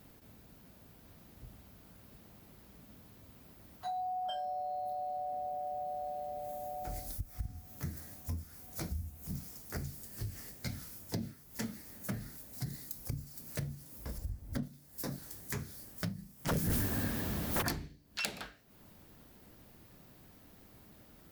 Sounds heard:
bell ringing, door open close, footsteps